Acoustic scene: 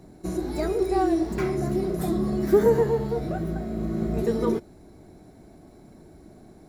restaurant